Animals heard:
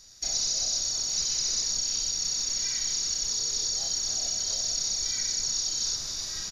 Buff-breasted Wren, Gray-fronted Dove, Rufous-fronted Antthrush, Spot-winged Antshrike